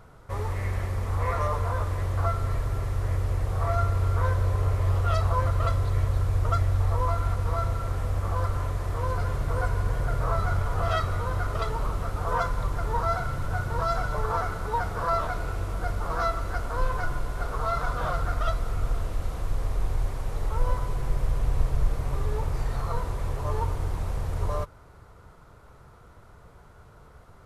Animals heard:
Canada Goose, Mallard, Tufted Titmouse